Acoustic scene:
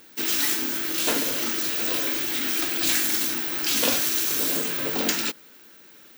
restroom